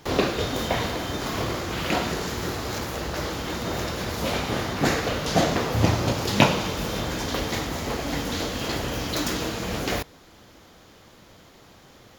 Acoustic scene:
subway station